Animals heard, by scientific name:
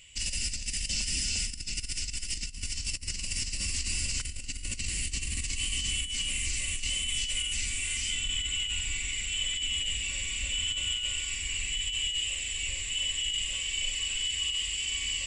Boana lundii